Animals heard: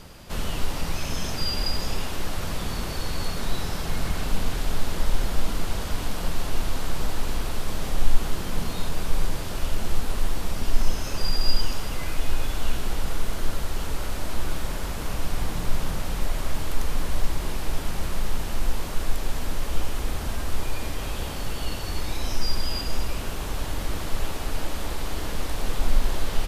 Black-throated Green Warbler, Hermit Thrush, Scarlet Tanager